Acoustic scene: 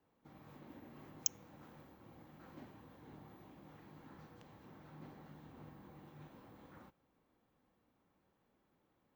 elevator